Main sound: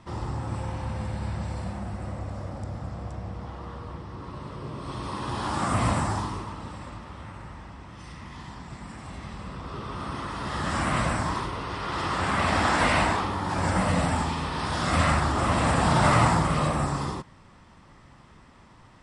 bus